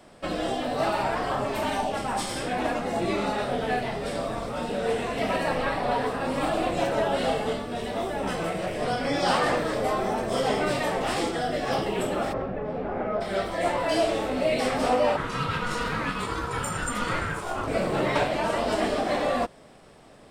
I recorded this sound in a tapas bar in Andalusia (Orgiva in Sierra Nevada) early afternoon. There were approx. one hundred people having a lunch break. Recorded using Marantz Professional Solid State recorder PM661 and Rode NTG-3 Microphone.
Espana, talking, crowd, Spain, Andalusia